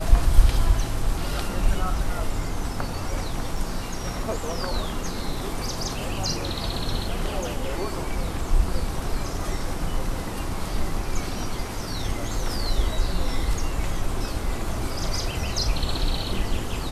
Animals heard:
House Wren, Rufous-collared Sparrow